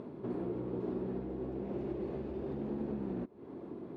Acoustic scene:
street